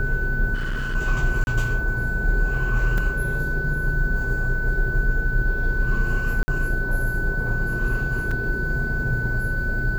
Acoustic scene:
elevator